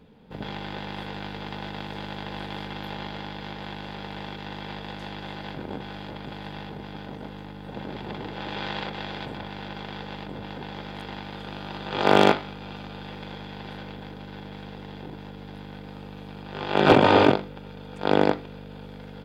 humming noise and other noises made by my vintage Telefunken valve radio.
hum, valve-radio, flickr, telefunken, antique